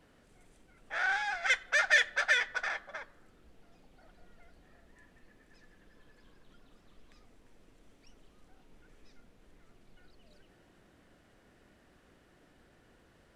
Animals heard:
Erckel's Francolin, Hawaii Amakihi